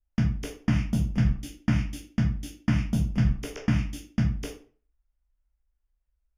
Simple 4 bar loop with a house feeling to it